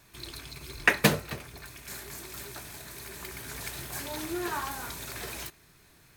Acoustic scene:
kitchen